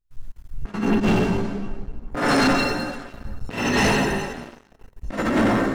TELV 152 Metal Tool Drop
metal tools hitting ground
disarm, floor, hit, iron, metal, sword